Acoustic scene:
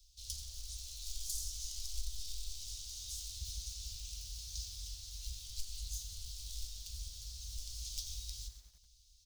subway station